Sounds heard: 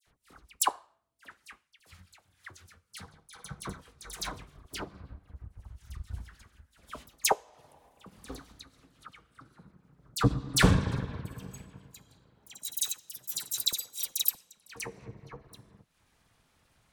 door open close, footsteps, keychain, light switch